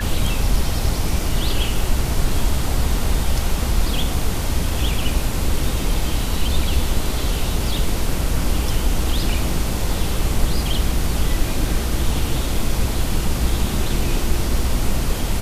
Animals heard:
Black-throated Blue Warbler, Red-eyed Vireo